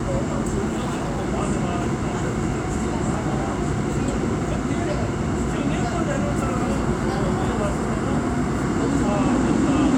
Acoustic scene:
subway